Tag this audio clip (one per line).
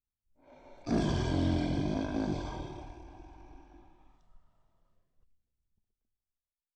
angry
fake
horror
lion
cat
jungle
growling
monster
exotic
beast
feline
scary
scare
animal
growl
scream
creature
roar